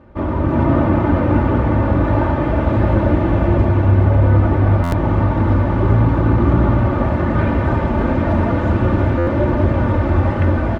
Small street. sonidos de calle peatonal.